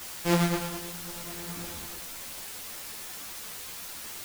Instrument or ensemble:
bell tree